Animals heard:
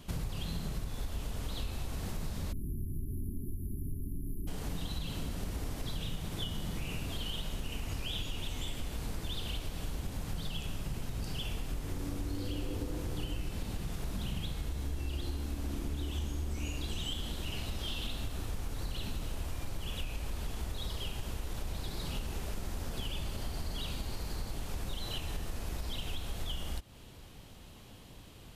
Blackburnian Warbler, Hermit Thrush, Pine Warbler, Red-eyed Vireo, Scarlet Tanager